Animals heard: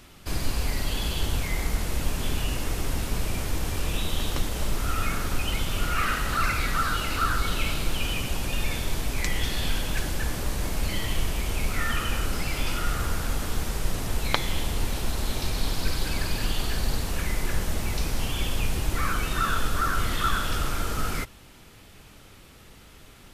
American Crow, American Robin, Blue Jay, Ovenbird, Pine Warbler, Red-eyed Vireo, Veery